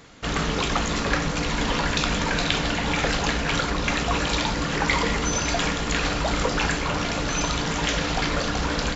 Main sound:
pump